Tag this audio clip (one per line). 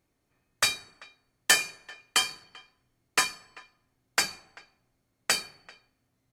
pipe
bang